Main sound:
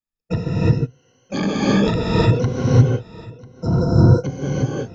cough